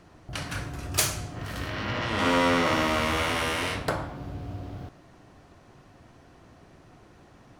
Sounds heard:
squeak